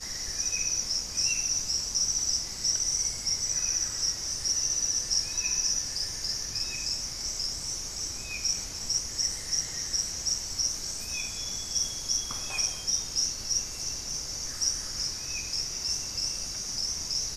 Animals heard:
Amazonian Barred-Woodcreeper, Amazonian Grosbeak, Black-faced Antthrush, Buff-breasted Wren, Hauxwell's Thrush, Screaming Piha